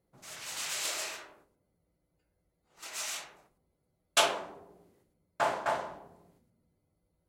Hitting a metal vent with various objects in various places.
vent, impact, percussion, metal